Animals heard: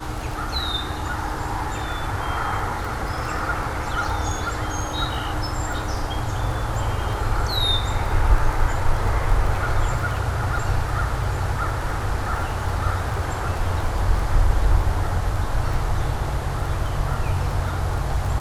American Crow, Black-capped Chickadee, Red-winged Blackbird, Song Sparrow, Yellow Warbler